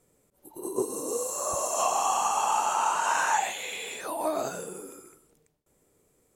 Zombie gasps
Inhuman creature zombie-like gasps. Zombie voices acted and recorded by me. Using Yamaha pocketrak W24.